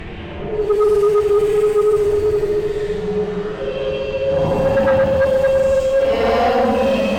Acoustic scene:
elevator